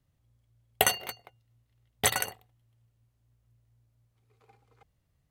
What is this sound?
Slowly dropping ice into glass one by one (2x), ice clanking against glass